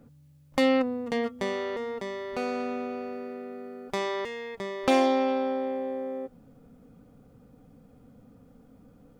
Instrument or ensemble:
acoustic guitar